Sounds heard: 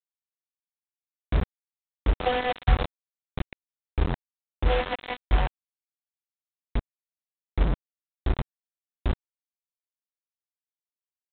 footsteps, keychain, phone ringing